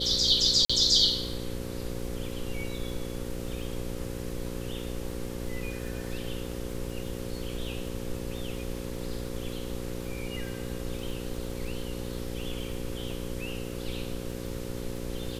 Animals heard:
Ovenbird, Red-eyed Vireo, Tufted Titmouse, Wood Thrush